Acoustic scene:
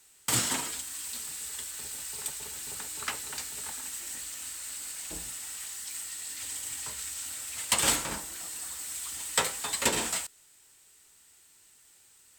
kitchen